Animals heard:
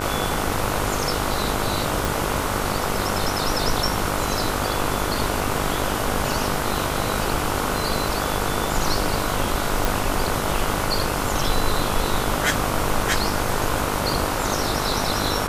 Common Raven, Dusky Flycatcher, MacGillivray's Warbler, Mountain Chickadee